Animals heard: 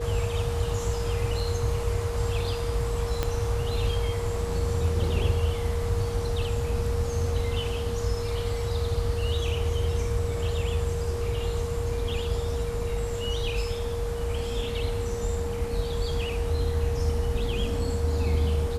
Gray Catbird, Red-eyed Vireo